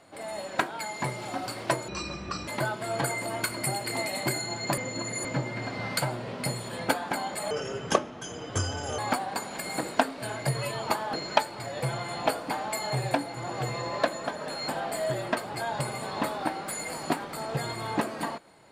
Hare krishnas on busy street
Recorded on Marantz PMD661 with Rode NTG-2.
Two Hare Krishnas dancing and chanting their way down down the opposite side of Oxford street in London one busy afternoon.
drum, hare-krishnas, busy, field-recording, cymbal, rama, oxford, hare, krishna, chant, street, ambiance, London, city, dance